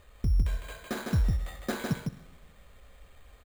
135beat-lS
It was created and exported with the Native Instruments Maschine and its Samples.
bpm, Maschine, beat, drumloop, 135, loop